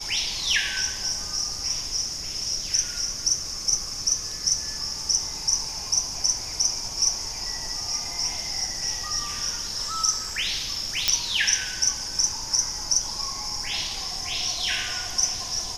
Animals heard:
Black-faced Antthrush, Buff-breasted Wren, Dusky-capped Greenlet, Hauxwell's Thrush, Screaming Piha, Thrush-like Wren